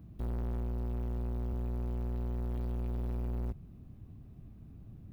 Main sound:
sneeze